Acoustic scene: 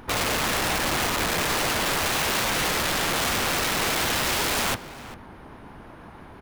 street